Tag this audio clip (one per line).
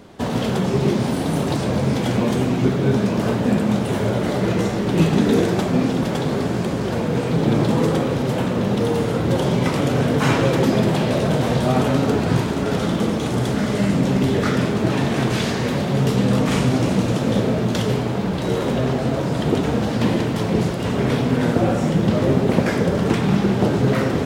Field-recording
Walla
Office
ambience